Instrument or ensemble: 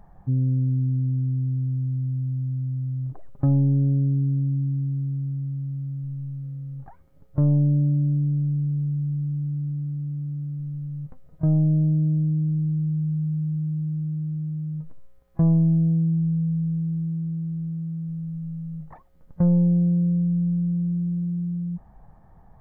electric guitar